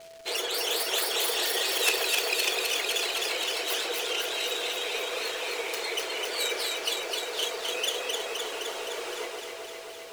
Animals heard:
Hawaii Amakihi